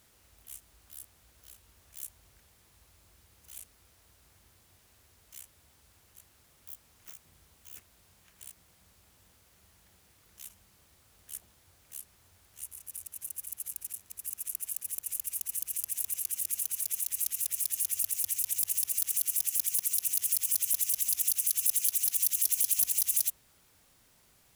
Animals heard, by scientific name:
Chorthippus apricarius